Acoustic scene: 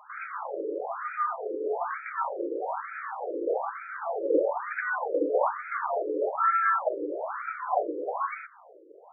cafe